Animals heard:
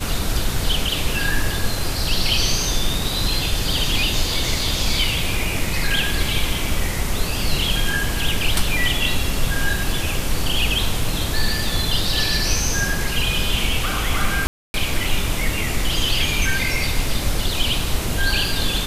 American Crow, Black-throated Blue Warbler, Blue Jay, Brown Creeper, Eastern Wood pewee, Ovenbird, Red-eyed Vireo, Rose-breasted Grosbeak, Wood Thrush